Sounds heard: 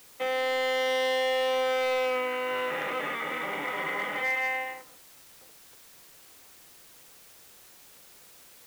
bowed string instrument, musical instrument, music